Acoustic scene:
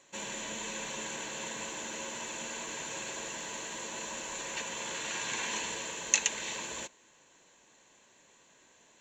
car